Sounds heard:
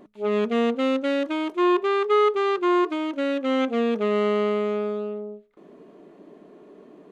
wind instrument and woodwind instrument, musical instrument, music